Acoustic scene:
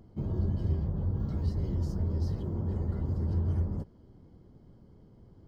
car